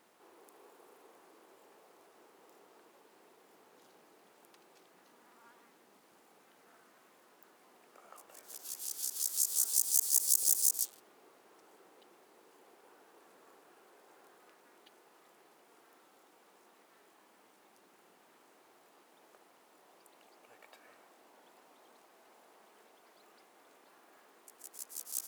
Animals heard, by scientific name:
Pseudochorthippus parallelus